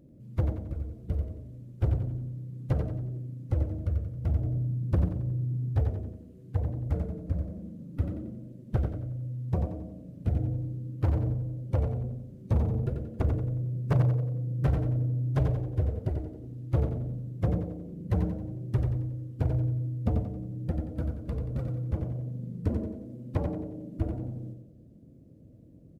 circular hand drum half volume slowed
When I came to the strange decision to try recording my poems as songs I looked for ambience around the house. This is a Native American hand held drum of octagonal shape
deep-sound, drum, percussion